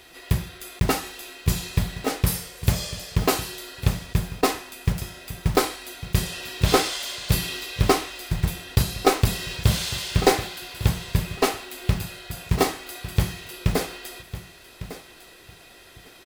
HipHop kit - straight beat 7 - stakesishigh small+fat snare
Some straight drum beats and fills inspired by the song Stakes is high by J Dilla, played on my hip hop drum kit, with lots of ride use:
18" Tamburo kick
12x7" Mapex snare
14x6" Gretsch snare (fat)
14" old Zildjian New Beat hi hats w tambourine on top
18"+20" rides on top of each other for trashy effect
21" Zildjian K Custom Special Dry Ride
14" Sabian Encore Crash
18" Zildjian A Custom EFX Crash